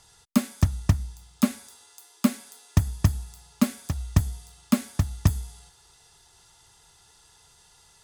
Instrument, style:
drum kit, rock